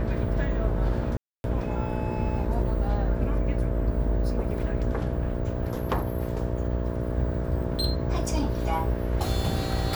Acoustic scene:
bus